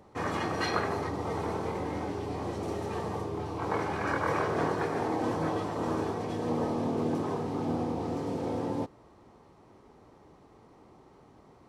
A stereo field-recording of an industrial, engine powered arboricultural wood chipper. There is also a chainsaw at the end. Some echo from surrounding rock outcrops. No fade in or out so as to loop. Zoom H2 front on-board mics.